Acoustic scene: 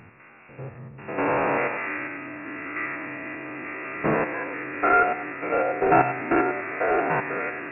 kitchen